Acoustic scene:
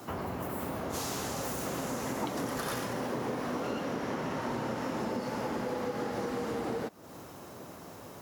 subway station